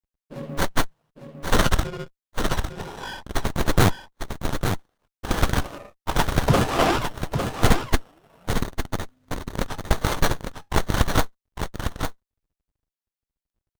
Scifi Weapon 1
army, military, reload, weapon